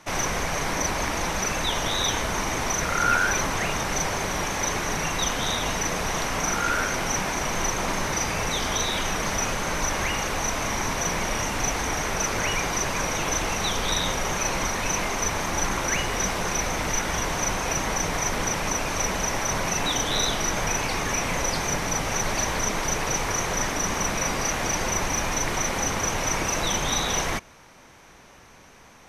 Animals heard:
Slate-colored Boubou